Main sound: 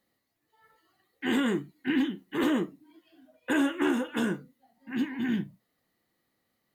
throat clearing